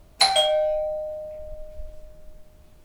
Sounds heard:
bell